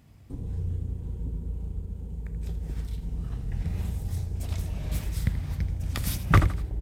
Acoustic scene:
car